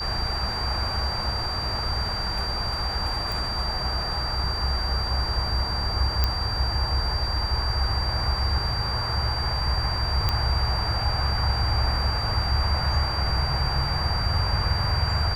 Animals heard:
unidentified bird